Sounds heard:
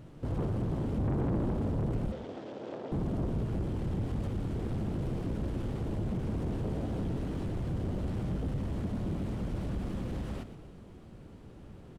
thunder, rain, water, thunderstorm